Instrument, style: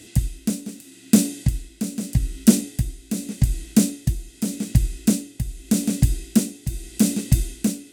drum kit, rock